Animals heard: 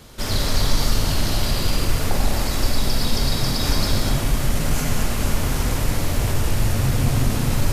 Northern Waterthrush, Ovenbird